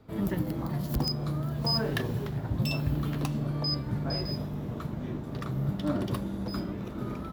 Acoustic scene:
cafe